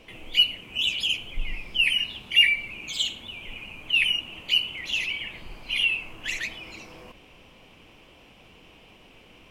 Sounds of birds being busy in the morning.